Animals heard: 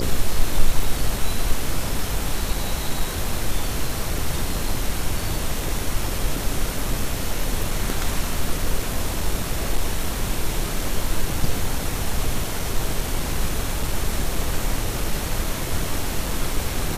Winter Wren